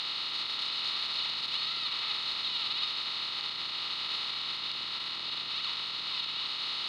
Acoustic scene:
park